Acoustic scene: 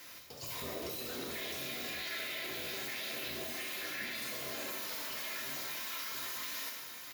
restroom